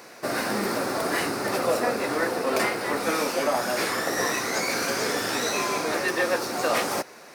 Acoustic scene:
subway